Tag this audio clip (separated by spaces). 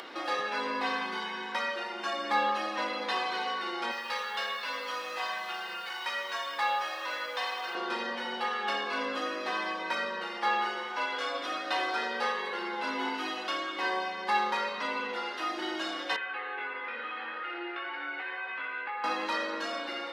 churchbells close bell bells